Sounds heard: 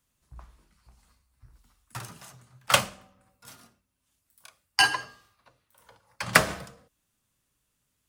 cutlery dishes, footsteps, microwave